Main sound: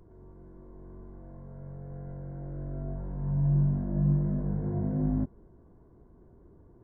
violin